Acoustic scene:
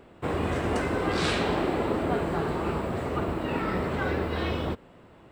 residential area